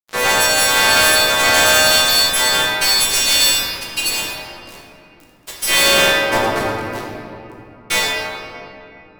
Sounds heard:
door open close, footsteps, keychain, light switch